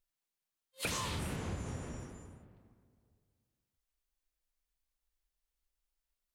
FUN-EXPLOSION03
A fun hit I used for an "instant" explosion in a 2D animation. Hey!